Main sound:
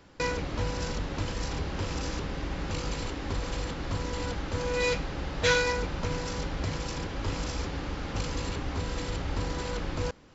slide rail